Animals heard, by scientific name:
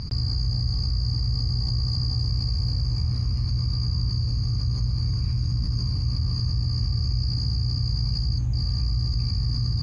Gryllus rubens